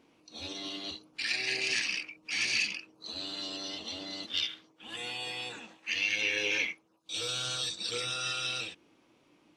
A USB robotic arm moving